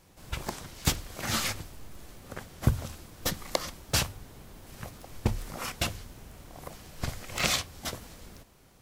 soil 16b trekkingshoes shuffle tap
Shuffling on soil: trekking shoes. Recorded with a ZOOM H2 in a basement of a house: a wooden container placed on a carpet filled with soil. Normalized with Audacity.
walk, step, walking, steps, footstep, footsteps